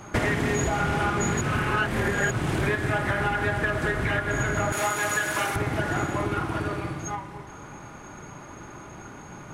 Siem Reap Streetlife
This is a recoding of an amplified rooftop broadcast on the street in Siem Reap Cambodia, accompanied by the typical traffic noise.
mini-disc, A/D, sound forge